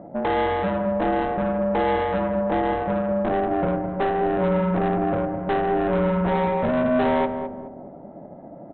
Dark loops 028 piano 80 bpm
80, 80bpm, bass, bpm, dark, loop, loops, piano